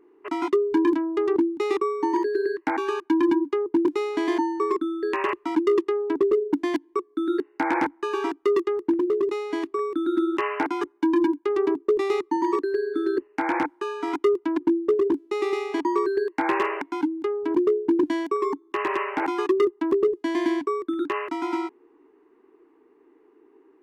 membrane Foundtain 2
acoustic, vst, analog